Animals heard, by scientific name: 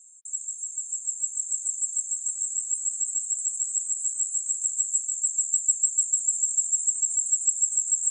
Allonemobius tinnulus